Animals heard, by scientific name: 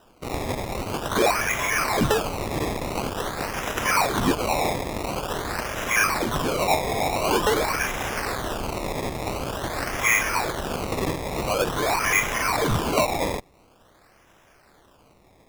Boana albomarginata, Boana faber